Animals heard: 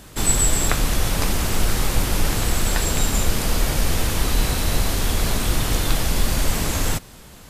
Black-and-white Warbler, Golden-crowned Kinglet, White-throated Sparrow